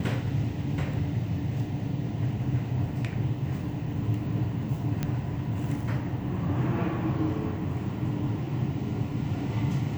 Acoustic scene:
elevator